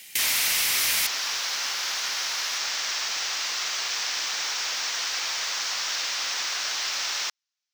Sweep Sough Swoosh Swish
It´s a little Swoosh created with Audacity. White swoosh. Like in TV-Shows. Maybe it can be used in horror-things.
fail, failure, horror, slender, sough, sweep, swish, swoosh, tv